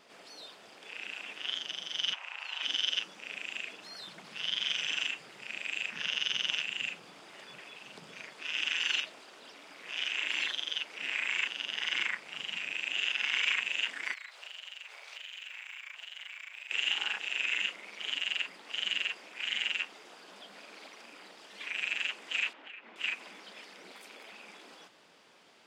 Mid-day ambiance near a stream at Povoa e Meadas (Castelo de Vide, Alentejo, Portugal), with frogs, birds and crickets. Audiotechnica BP4025, Shure FP24 preamp, PCM-M10 recorder.
stream, mediterranean-forest, field-recording, frogs, Alentejo, ambiance, spring, Portugal, river, water, croacking